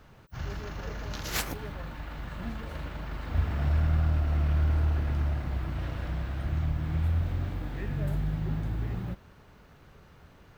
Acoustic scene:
residential area